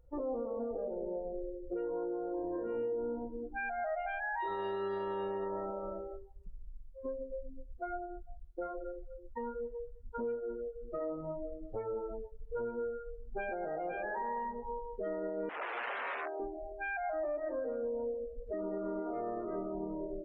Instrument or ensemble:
wind octet